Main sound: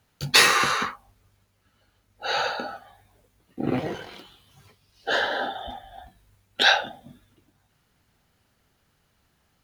sigh